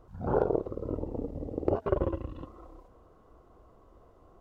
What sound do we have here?
A big-cat-sounding growl; on the exhale and inhale.
This sound was created using my voice, a PC mic, and a pitch-shifter. Not sure what it's suitable for, but friends keep asking me for it (I use it as my empty-the-recycle-bin noise).